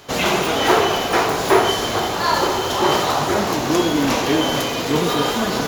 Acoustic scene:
subway station